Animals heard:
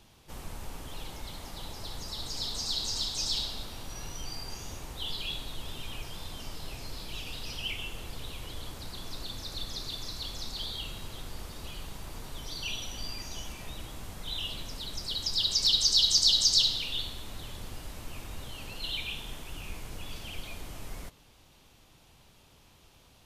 Black-throated Green Warbler, Ovenbird, Red-eyed Vireo, Scarlet Tanager, Veery, White-throated Sparrow